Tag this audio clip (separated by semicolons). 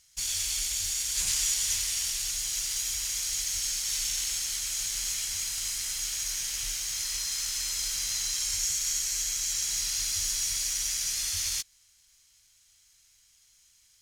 Gas; Pressure